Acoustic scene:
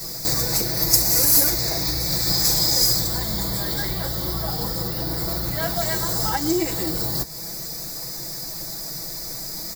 street